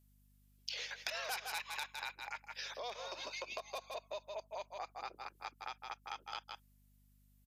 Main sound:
laughter